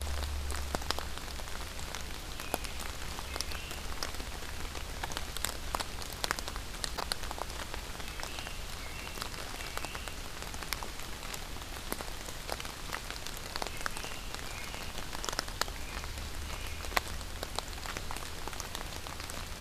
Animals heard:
American Robin